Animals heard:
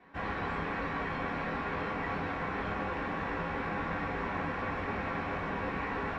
Bronze-winged Parrot